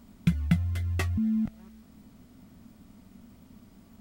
Ah Gee..... These are random samples I recorder and am such a lazy I don't want to sort them out....
1 - Could be my Modified Boss DS-1 Distortion Pedal (I call it the Violent DS - 1) (w/ 3 extra Capacitors and a transistor or two) Going throught it is a Boss DR 550
2 - A yamaha Portasound PSS - 270 which I cut The FM Synth Traces too Via Switch (that was a pain in my ass also!)
3 - A very Scary leap frog kids toy named professor quigly.
4 - A speak and math.......
5 - Sum yamaha thingy I don't know I just call it my Raver Machine...... It looks kinda like a cool t.v.